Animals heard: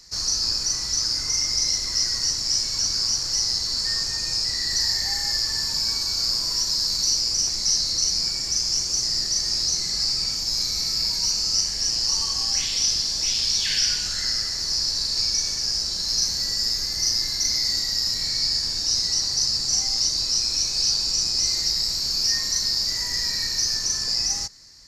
Black-faced Antthrush, Cinereous Mourner, Dusky-throated Antshrike, Fasciated Antshrike, Hauxwell's Thrush, Mealy Parrot, Screaming Piha